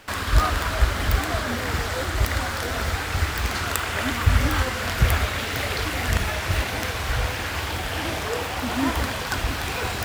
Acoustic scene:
park